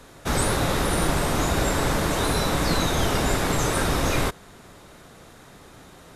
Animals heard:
Yellow-backed Oriole